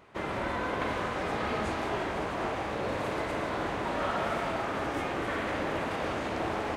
StructureLarge internal ambience - children in distance
airport, ambience, atmosphere, building, crowd, hall, large-building, large-space, mall, murmur, outdoors, people, school, shopping-centre, station